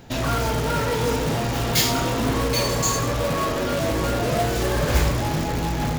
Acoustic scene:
cafe